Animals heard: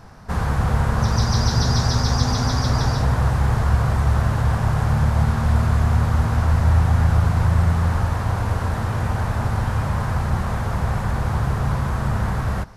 Swamp Sparrow